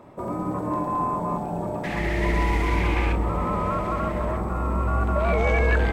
Made with Roland Jupiter 80.